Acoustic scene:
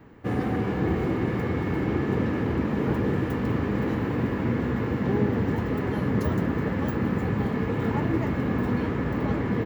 subway